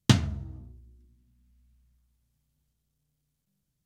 Low Tom Of God Wet 012
drum, drumset, kit, low, pack, realistic, set, tom